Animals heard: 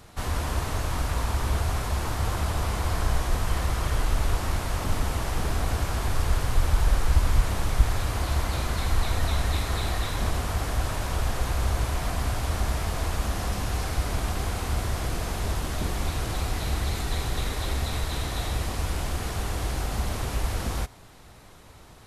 Northern Cardinal